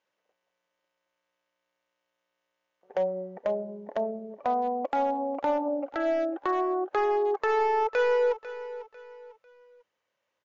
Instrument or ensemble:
electric guitar